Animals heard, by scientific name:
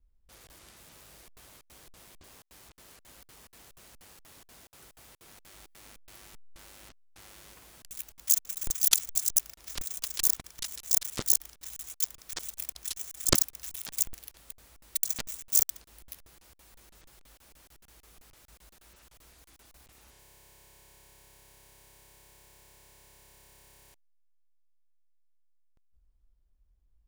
Stauroderus scalaris